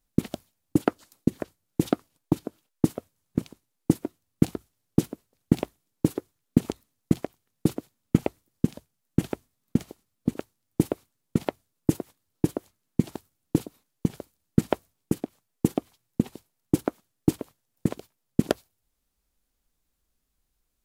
footsteps low shoes
walking on a wooden floor wearing low-shoes (female).
Recording Tools MC-900-> ULN-2-> TC SK48.
feet, floor, Foley, footsteps, hardwood, low-shoe, parquet, shoes, step, steps, surface, walk, walking, wood